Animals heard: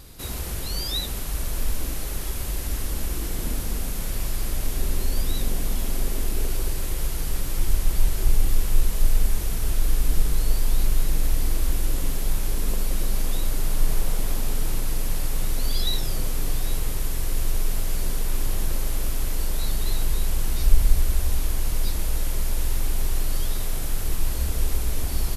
Hawaii Amakihi